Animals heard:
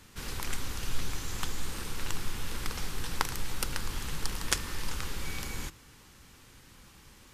Blackburnian Warbler, Hermit Thrush, Northern Parula